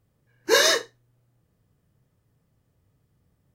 female gasp sound effect